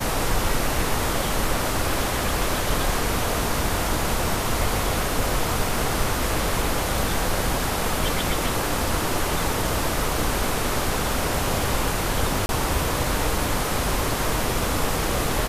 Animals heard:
MacGillivray's Warbler, Steller's Jay